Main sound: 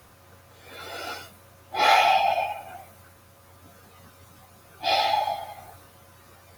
sigh